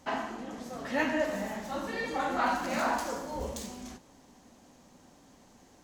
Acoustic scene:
crowded indoor